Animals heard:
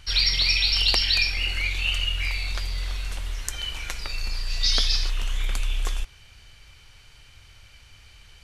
Hawaii Amakihi, Red-billed Leiothrix